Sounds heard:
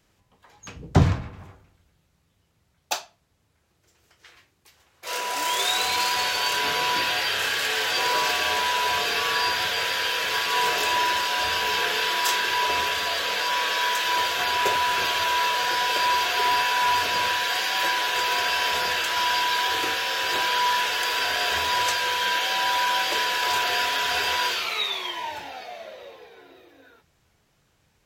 door open close, light switch, vacuum cleaner